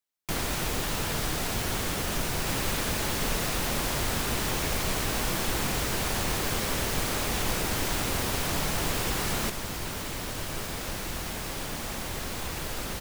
Produced for ambient music and world beats. Perfect for a foundation beat.